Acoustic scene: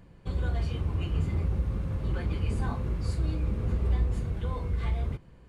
subway